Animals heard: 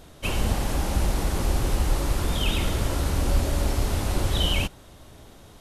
Yellow-throated Vireo